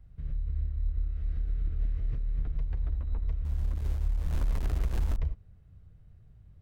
olabunny2Xcenourabigode
space, future, sounds, wave, star, SUN, radio